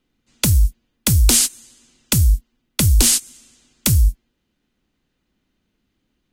Stereo DUB
Made with user deerob mixed with Waves Platinum in ACID Pro7.0.
140BPM msec conversion = 107.14,214.29,321.43,428.57,857.14,9.333,2.333,0.583
140, ambient, beat, bpm, brostep, DnB, Drum-and-Bass, Dub, DUBSTEP, edm, glitch, house, loop, minimal, sequenced, tech, trance, trap